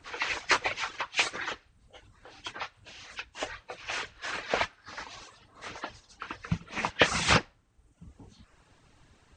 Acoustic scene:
kitchen